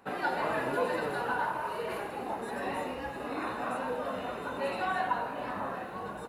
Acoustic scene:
cafe